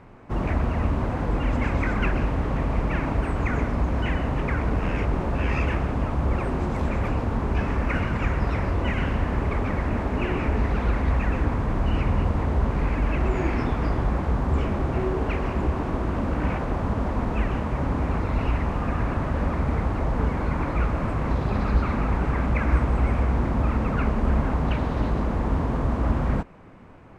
a murder of jackdaws
Despite its menacing (for non-native English speakers, at least) title, it's just a minute-long clip with jackdaws clattering. There was a huge flock of them circling above the slums I reside in, so I took the chance. A usual drone from nearby streets and a murmur of a group of janitors standing in the distance are heard as well. Recorded in the Moscow, at around 9am.
jackdaw, city, nature, drone, murmur, ambience, birds, field-recording